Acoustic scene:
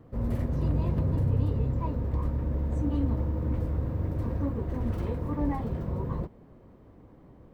bus